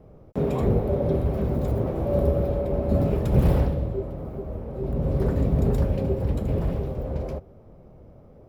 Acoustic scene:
bus